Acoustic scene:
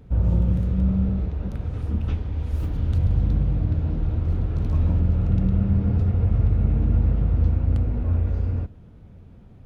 bus